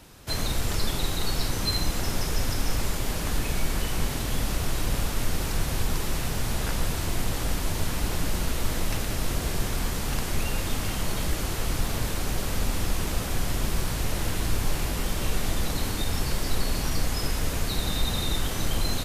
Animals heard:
Winter Wren